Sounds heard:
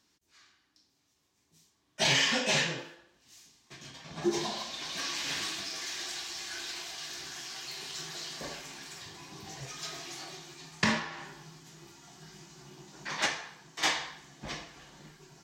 door open close, toilet flushing